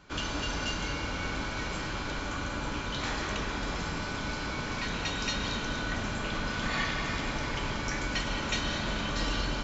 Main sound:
pump